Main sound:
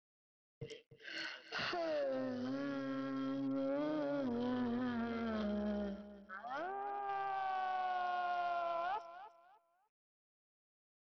sigh